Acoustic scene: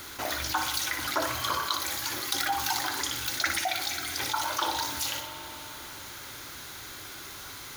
kitchen